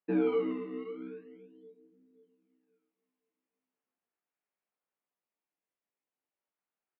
alert3 (version 14)
Bleepy musical sequence, created in reaper using reasynth and some jsfx plugins for processing.
alert, application, attention, beep, bleep, computer, cyberpunk, design, game, game-sfx, interface, sequence, space, synth, ui